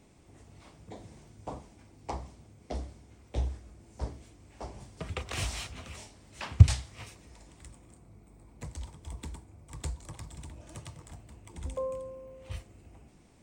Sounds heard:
footsteps, keyboard typing